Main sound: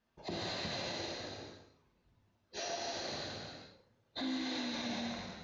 sigh